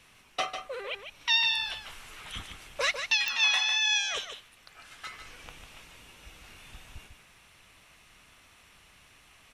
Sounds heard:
meow, cat, domestic animals and pets, animal